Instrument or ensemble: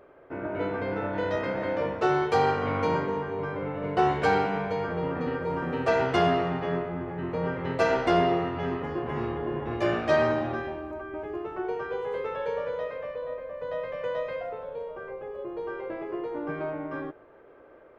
solo piano